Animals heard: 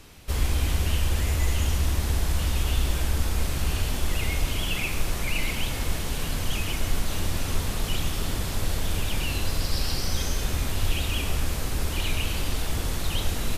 American Robin, Black-capped Chickadee, Black-throated Blue Warbler, Eastern Wood pewee, Red-eyed Vireo